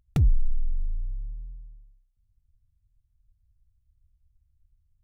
Mbase kick 01
i recorded this with my edirol FA101.
not normalized
not compressed
just natural jomox sounds.
enjoy !
bassdrum, analog, kick, jomox, bd